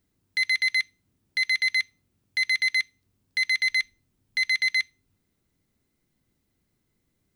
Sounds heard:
alarm